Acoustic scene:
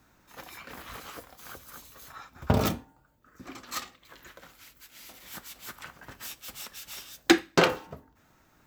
kitchen